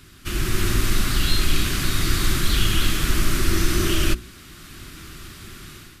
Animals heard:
Red-eyed Vireo